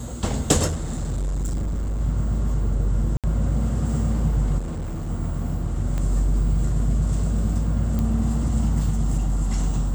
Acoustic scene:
bus